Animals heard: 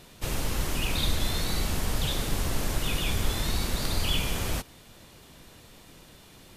Hermit Thrush, Red-eyed Vireo